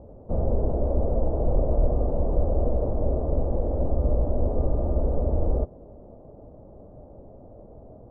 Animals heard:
Black-capped Chickadee, Ovenbird